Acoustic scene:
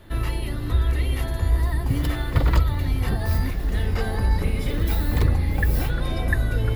car